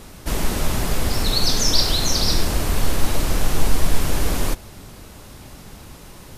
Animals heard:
Canada Warbler